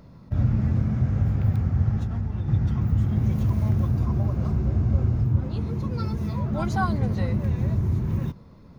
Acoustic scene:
car